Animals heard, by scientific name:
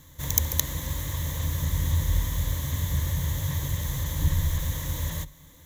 Omocestus rufipes